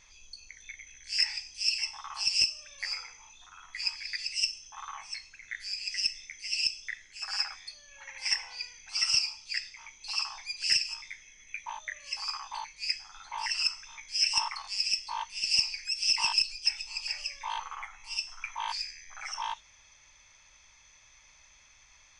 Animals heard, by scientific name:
Boana raniceps, Dendropsophus minutus, Dendropsophus nanus, Phyllomedusa sauvagii, Physalaemus albonotatus, Pithecopus azureus, Scinax fuscovarius